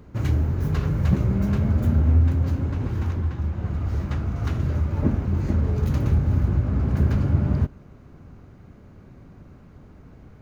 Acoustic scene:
bus